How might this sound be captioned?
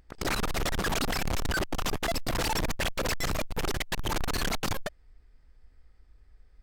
Scrambled eEgss
experimental, circuit-bent, bending, rythmic-distortion, just-plain-mental, coleco, murderbreak, core, glitch